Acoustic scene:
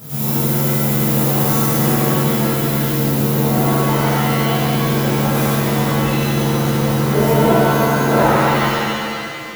restaurant